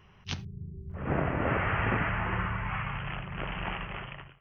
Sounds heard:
fire